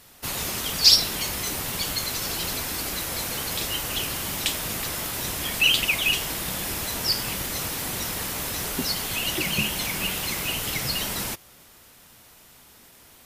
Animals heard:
African Paradise-Flycatcher, Common Bulbul